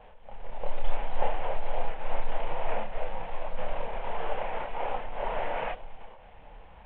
Paint Brush 2
Paint brush sounds
Brush, Paint